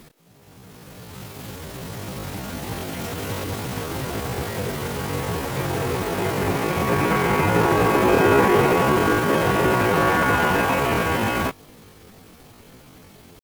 Record is done with digital HD Sony handycam HDR-CX105, 17.08.2011. at 21:53. This is loud evolving sound panning from left to right. Camera was faced front into the line of plane direction.
airplane, airport, anharmonic, aviation, comb, evolving, flying, jet, left, loud, low, night, noise, panning, recorded, right